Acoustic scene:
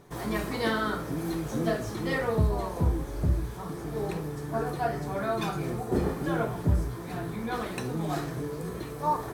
cafe